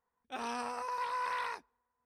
cell scream4
short weird scream for processing "AAh"